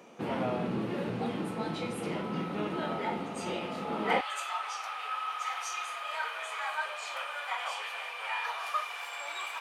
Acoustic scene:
subway